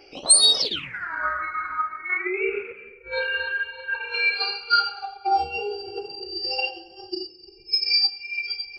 Samurai Jugular Raw
A samurai at your jugular! This is the original file that the other Samurai Jugular sound effects were created from.